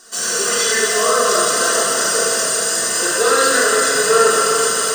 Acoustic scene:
restaurant